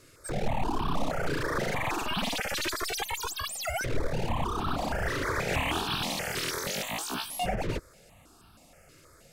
Boson Spinner - 01
spinning, distort, spin, lfo, sweep, oscillator, sound-design, synthesis, ray, sfx, fx, oscillation, wobble, sound-effect, glitchmachines, laser, retro, digital, synth, sci-fi, distorted, modulation, sounddesign, scope, soundeffect, warp, wobbling, sine